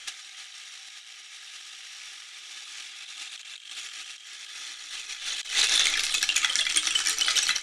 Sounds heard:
rattle (instrument), percussion, musical instrument, music